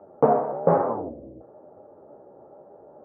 A short Timpani sting made with Logic Pro X.
sting, bass, music, drum, silly, short, transition, musical, comedic, cartoon, comical, funny, stab, melodic